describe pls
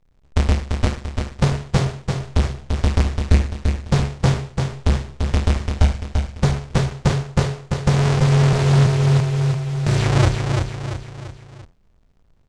Boat Motor Percussion w FX 90 BPM
Boat Motor Effected with Sugarbytes Looperator and played MPC style
FieldRecording, Mechanical, Motor, Motorway, Transport